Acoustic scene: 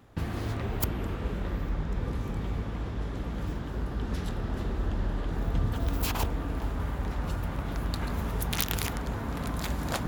residential area